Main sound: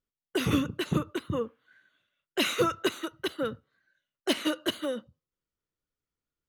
cough